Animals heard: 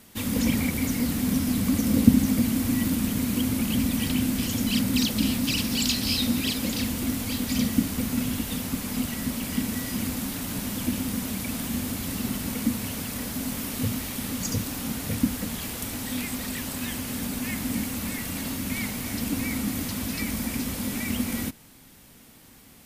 White-browed Sparrow-Weaver